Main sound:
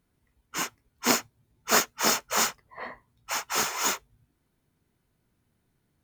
sniff